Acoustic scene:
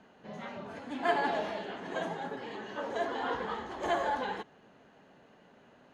crowded indoor